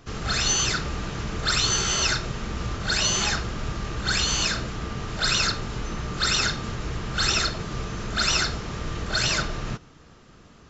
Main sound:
slide rail